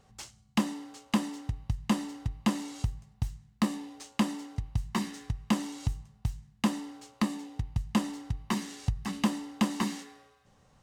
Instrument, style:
drum kit, funk